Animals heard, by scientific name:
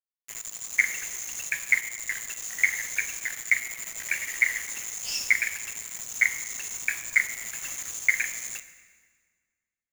Dendropsophus minutus, Leptodactylus podicipinus, Physalaemus albonotatus, Pithecopus azureus